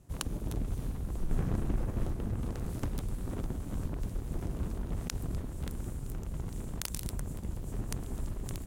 A small gasoline fire recorded with a stereo microphone.
burning, flame, fire